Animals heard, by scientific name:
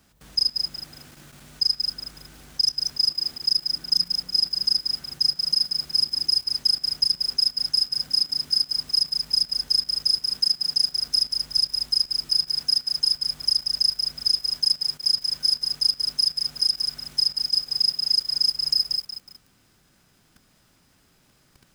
Gryllus bimaculatus